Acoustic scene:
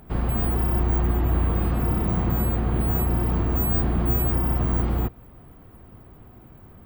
bus